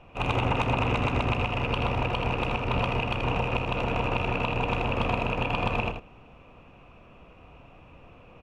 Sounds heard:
mechanisms